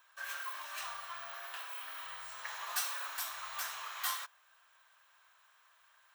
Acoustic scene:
cafe